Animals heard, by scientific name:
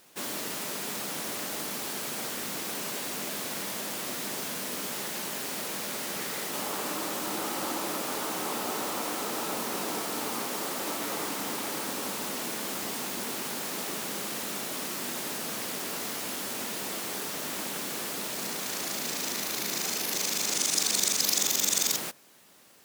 Omocestus haemorrhoidalis